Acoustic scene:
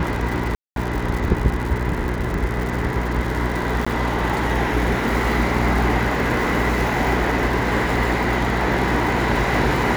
street